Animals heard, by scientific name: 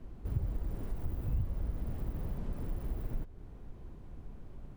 Bicolorana bicolor